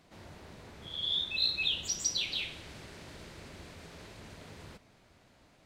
City morning bird
City Bird in Tbilisi, Sololaki 4:00 AM
Tascam DR-40x
background-sound, ambient, background, Tbilisi, early, ambience, morning, soundscape, general-noise, sound, noise, spring, ambiance